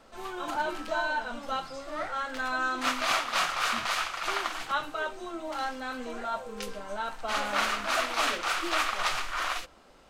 A local woman sings as part of a game in the tiny fishing village of Saleman on the insanely beautiful north coast of Pulau Seram, Maluku (Moluccas), Spice Islands, Indonesia. The game was described as being similar to "bingo".